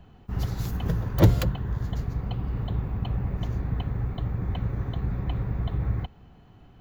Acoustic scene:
car